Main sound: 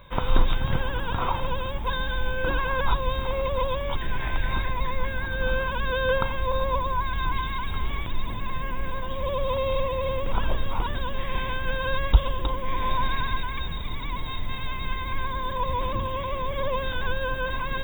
mosquito